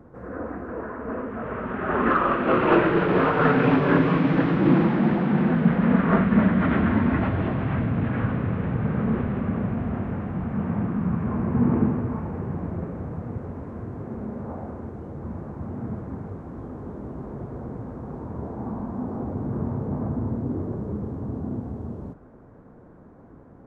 Fighter Jets overflight - QUADRO
Overflight of 2 fighter jets (Eurofighter). In Quadro (in 5.1-terms: L-R-SL-SR) you will hear them coming from front-left flying "above the head" to rear-right(roughly spoken).
The 4 channels are recorded in IRT-cross technique (Microphone distance 25cm) so it is a 360° record.
Used recording gear:
ZOOM F8
4 x Rode NT1 (without "A" = the black ones)
CH1 = FL
CH2 = FR
CH3 = RL
CH4 = RR
The Download-file is a PolyWAV.
If you need to split the file (e.g. to make a stereo file), you can use the easy to use
from Sound Devices for example.
Comments about this atmo-record are welcome!
jet, Warbird, fly-by, Surround, Quadro, Atmo, Warplane, fieldrecording, military, Fighter-jet, Overflight, 4-channel, aircraft, plane